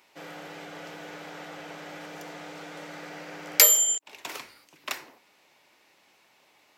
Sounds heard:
microwave